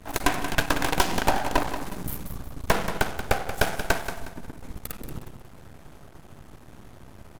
Mysound CEVL Jocio Vitor
Cardboard box with plastic button
TCR, Lamaaes, 2013